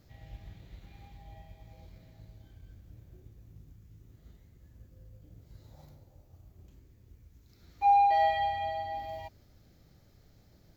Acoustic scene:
elevator